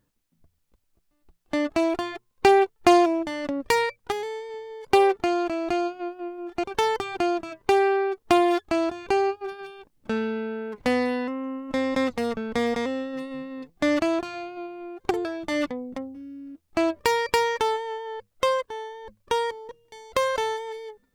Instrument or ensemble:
acoustic guitar